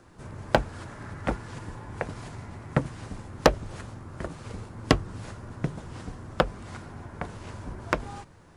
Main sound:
footsteps